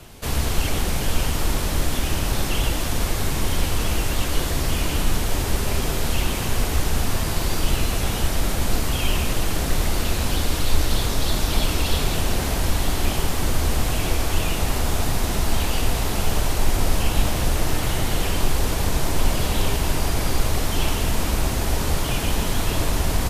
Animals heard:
Black-throated Green Warbler, Ovenbird, Red-eyed Vireo